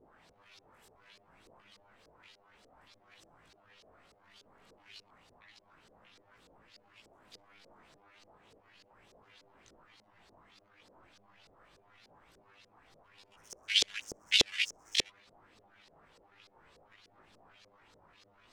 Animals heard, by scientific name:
Omocestus antigai